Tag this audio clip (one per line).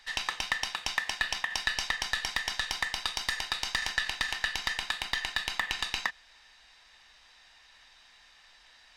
130-bpm
acoustic
ambient
beam
beat
beats
board
bottle
break
breakbeat
cleaner
container
dance
drum
drum-loop
drums
fast
food
funky
garbage
groovy
hard
hoover
improvised
industrial
loop
loops
lumber
metal
music